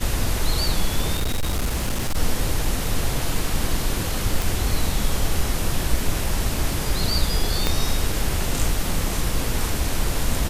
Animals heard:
Black-throated Green Warbler, Eastern Wood pewee